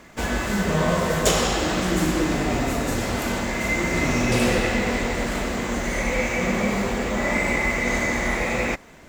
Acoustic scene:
subway station